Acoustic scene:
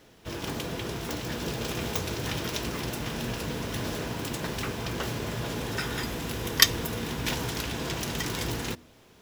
kitchen